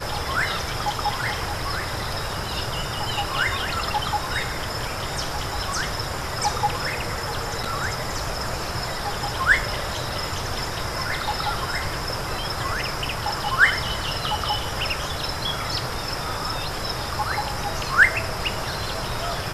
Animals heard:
Slate-colored Boubou